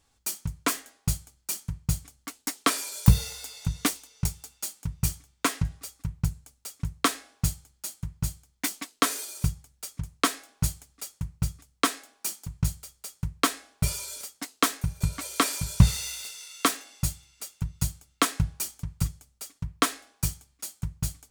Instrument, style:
drum kit, hiphop